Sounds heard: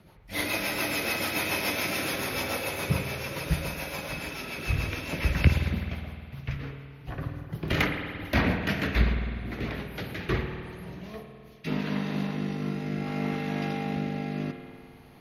coffee machine, footsteps